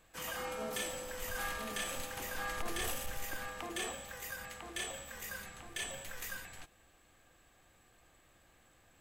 Karelian Pies Fall From The Sky
Composition worked with Garage band. field recordings of Hailuoto/ Finland composed combining fragile and violent sounds.
fieldrecordings, Finland